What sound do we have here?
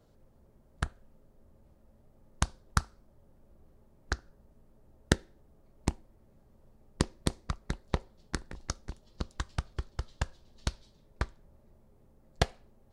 punching-bag
The sound was created by pounding a fist to a chest.
body, pound, punch